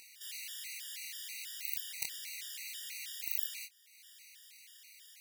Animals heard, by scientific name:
Poecilimon tessellatus